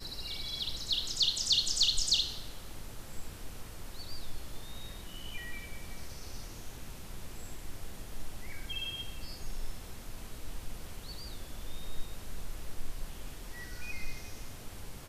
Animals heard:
Black-throated Blue Warbler, Brown Creeper, Eastern Wood pewee, Ovenbird, Pine Warbler, Wood Thrush